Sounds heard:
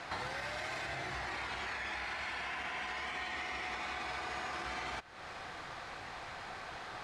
vacuum cleaner